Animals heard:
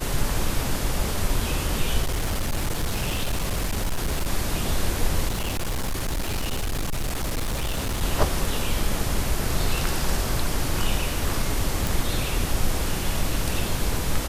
Red-eyed Vireo